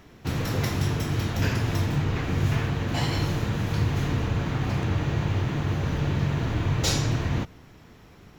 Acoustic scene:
restaurant